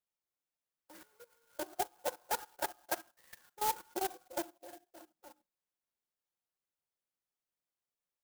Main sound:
laughter